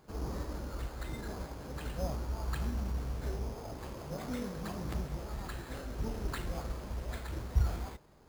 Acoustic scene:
park